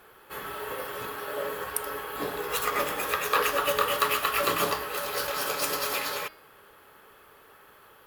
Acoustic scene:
restroom